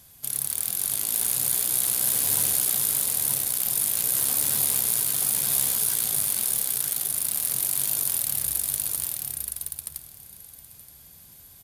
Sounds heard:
bicycle, vehicle